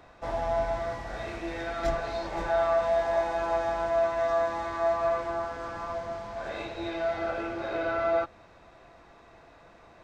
Tangier-call to prayer
Typical friday's call to prayer (extract) among a quite urban ambient. The natural delay effect is generated by the sound bouncing over the buildings walls.
Zoom H2
Tangier
january 2011
Morocco, prayer, street